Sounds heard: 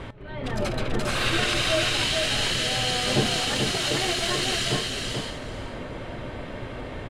hiss